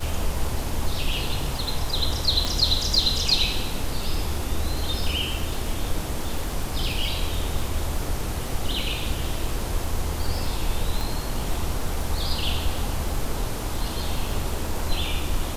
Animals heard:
Eastern Wood pewee, Ovenbird, Red-eyed Vireo